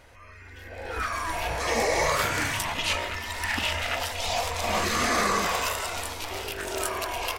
6 separate tracks of my voice/breathing with pitch bend, delay, reversed, inverted, phased, and eating potato chips for extra effect! Noise Reduction used. Recorded at home on Conexant Smart Audio and AT2020 USB mic, processed with Audacity.
voices, nightmare, scary, evil, haunted, horror, spooky, dark, deep